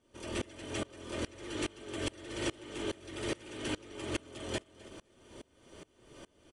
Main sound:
motorcycle